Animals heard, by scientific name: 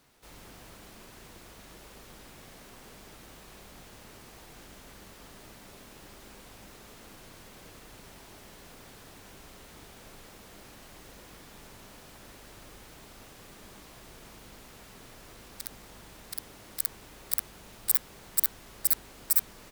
Antaxius spinibrachius